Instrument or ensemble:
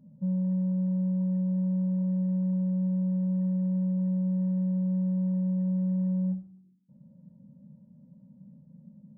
renaissance organ